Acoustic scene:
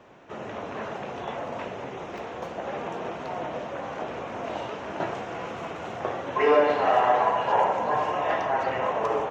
subway station